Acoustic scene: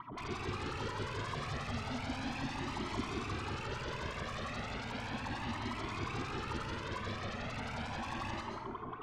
car